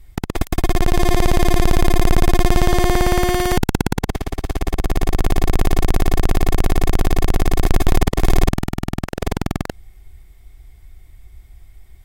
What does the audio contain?
APC-Scape3
APC, Atari-Punk-Console, diy, drone, glitch, Lo-Fi, noise